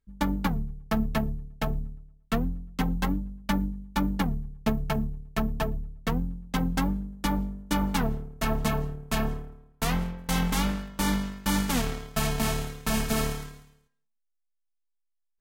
Dirty Lead Synth F (128 BPM)
Dirty Lead Synth house electro club F (128 BPM)
club, BPM, electro, Lead, Synth, F, Dirty, house, 128